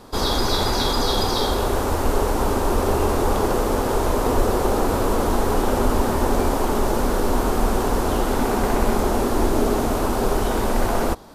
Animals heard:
Ovenbird